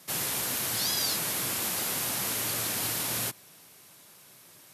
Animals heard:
Hawaii Amakihi